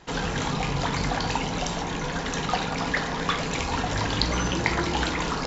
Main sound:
pump